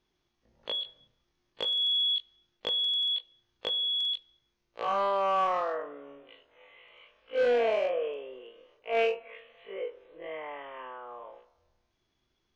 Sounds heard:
alarm